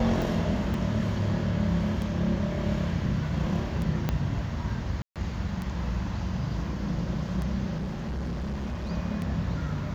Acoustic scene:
residential area